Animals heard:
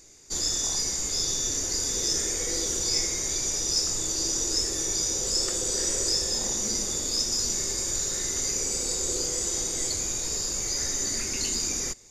Hauxwell's Thrush, unidentified bird